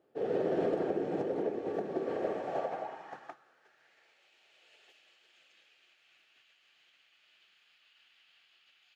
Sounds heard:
vehicle